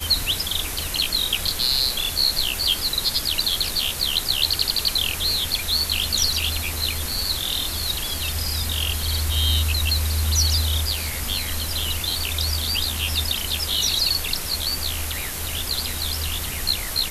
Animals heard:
Eurasian Skylark, Warbling White-eye